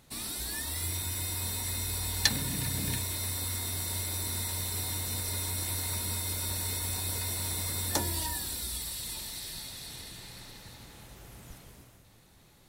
Samsung V40 - 5400rpm - BB
A Samsung hard drive manufactured in 2001 close up; spin up, and spin down.
(sv4002h)
rattle, machine, drive, hdd, disk, hard, motor